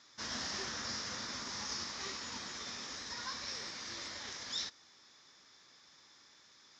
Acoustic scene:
residential area